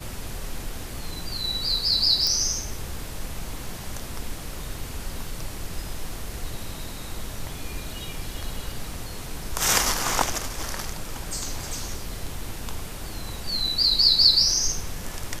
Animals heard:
Black-throated Blue Warbler, Eastern Chipmunk, Hermit Thrush, Winter Wren